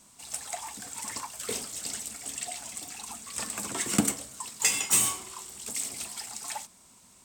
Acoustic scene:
kitchen